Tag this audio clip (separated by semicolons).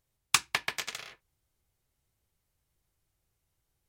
bullet; drop; dropping; floor; shell